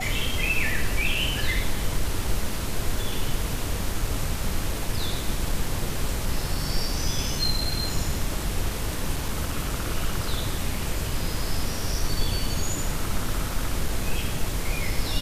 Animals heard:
Black-throated Green Warbler, Blue-headed Vireo, Downy Woodpecker, Rose-breasted Grosbeak